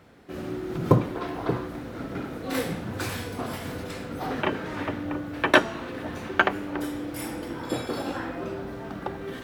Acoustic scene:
crowded indoor